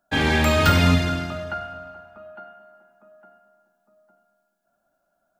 Cheesy morning news tune
A short, crappy jingle I composed for a short film